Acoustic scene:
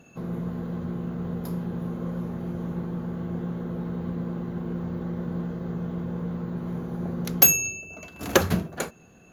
kitchen